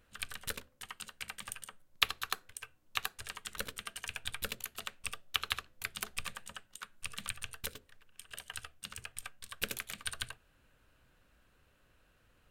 Slower mechanical keyboard typing
Kailh Blue switches, comparable to MX Blue
Recorded with Tascam DR-07 stereo microphones, normalized and amplified in Audacity.
typewriter, Keyboard, sound, typing